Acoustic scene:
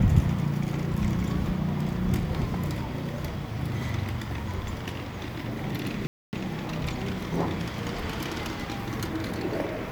residential area